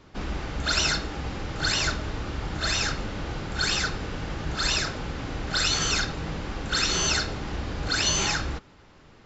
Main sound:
slide rail